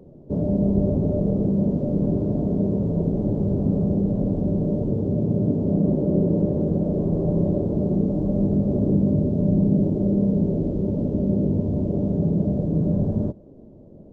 ambience with modulation
A recording of a room-ambience (CAD M179) that was processed in Reaper using a reverb with strong modulation.
ambience, background, modulation, sfx, synthetic